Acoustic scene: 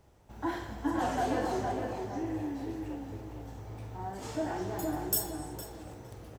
restaurant